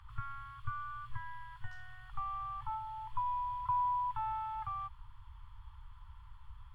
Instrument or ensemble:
electric guitar